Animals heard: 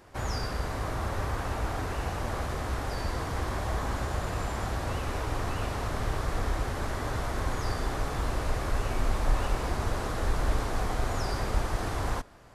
Red-winged Blackbird